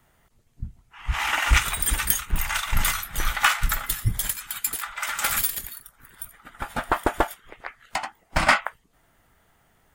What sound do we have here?
Dumping glass into trash from dustpan
After I smashed up all those lightbulbs, I decided to record the cleanup stage, so here it is.